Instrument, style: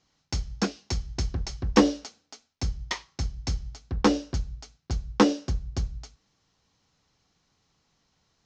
drum kit, rock